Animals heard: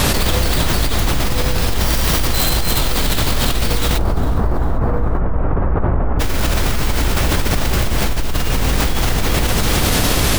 Black-throated Green Warbler, Hermit Thrush, Mourning Dove, Ovenbird